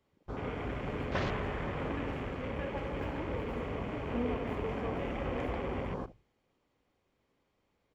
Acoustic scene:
subway station